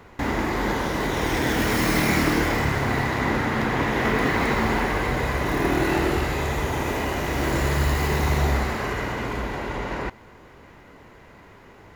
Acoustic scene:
street